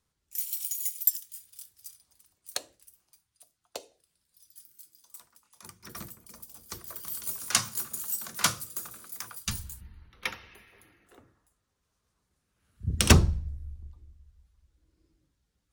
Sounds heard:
door open close, keychain, light switch